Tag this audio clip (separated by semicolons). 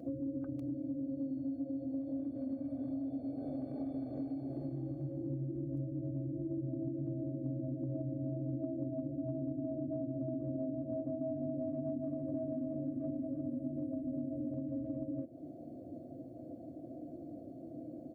ambient; drone; loop; space; wind